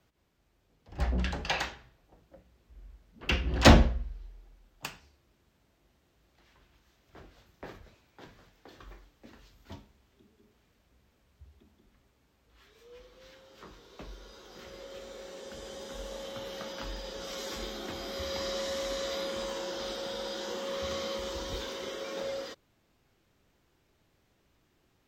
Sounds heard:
door open close, footsteps, light switch, phone ringing, vacuum cleaner